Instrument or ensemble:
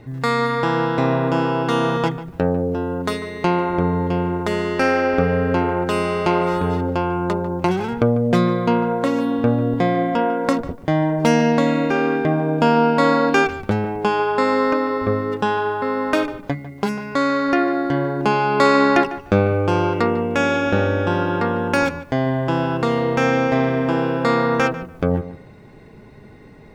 acoustic guitar